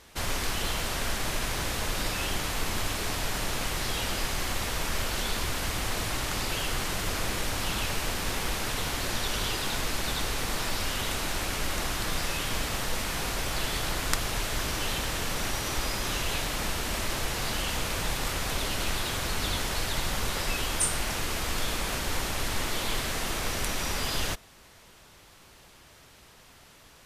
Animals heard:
Black-throated Green Warbler, Red-eyed Vireo